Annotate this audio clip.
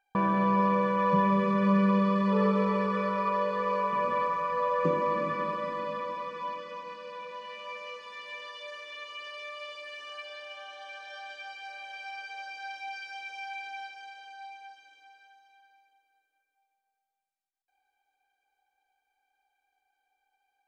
Relaxing Short Music
Peaceful calming short background music.
Trivia: Originally composed for demo tapes for a British short film.
calming, soundscape, hifi, ambient, ambiance, music, relax, short, peace, ambience, background, atmosphere, calm, strings